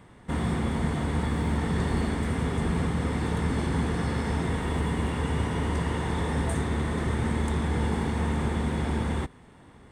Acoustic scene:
subway